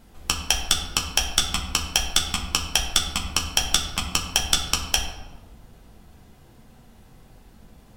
This sound is recorded by Philips GoGear Rage player.
There is not used real ratchet, but is replaced by something. I recorded the sound before year and don´t know, what i used. I maybe recall in time.